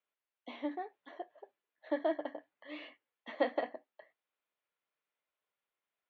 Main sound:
laughter